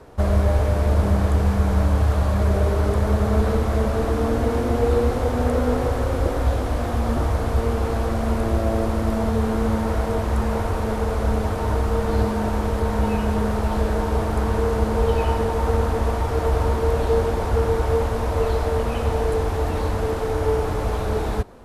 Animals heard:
Baltimore Oriole